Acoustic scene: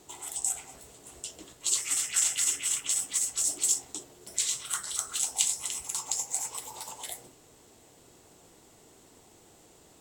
restroom